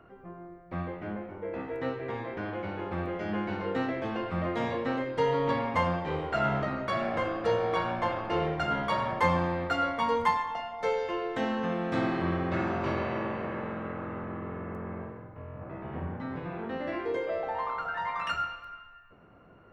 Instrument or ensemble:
solo piano